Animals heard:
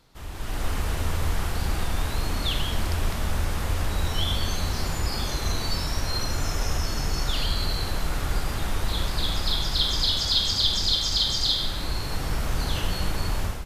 Black-throated Green Warbler, Blackburnian Warbler, Blue-headed Vireo, Eastern Wood pewee, Ovenbird, Winter Wren